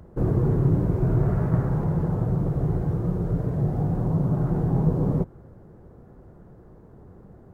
Jet aircraft Super Caravelle overflight // Suhkukone Super Caravelle ylilento
Matkustajakone Super Caravelle. Ylilento nousussa, äänitetty kiitoradan päässä.
Passenger plane Super Caravelle. Overflight after take off. Recorded in the end of the runway.
Paikka/Place: Helsinki-Vantaa lentoasema / airport
Aika/Date: 12.1.1969